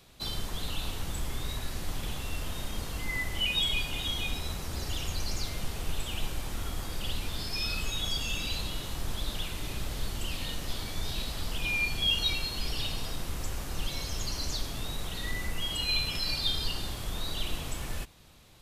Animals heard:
Chestnut-sided Warbler, Eastern Wood pewee, Hermit Thrush, Red-eyed Vireo